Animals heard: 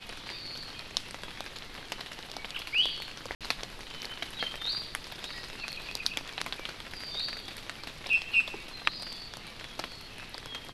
Apapane, Iiwi